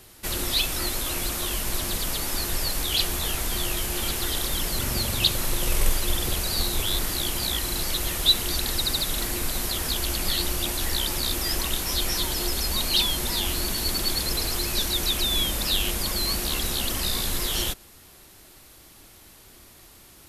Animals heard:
Eurasian Skylark, House Finch